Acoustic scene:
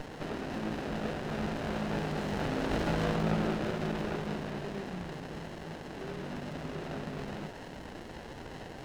street